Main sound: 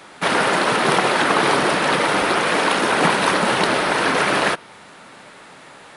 stream or river